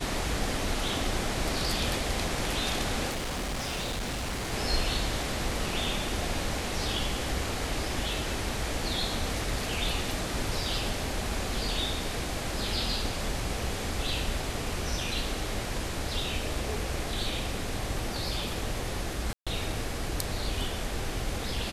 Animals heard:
Red-eyed Vireo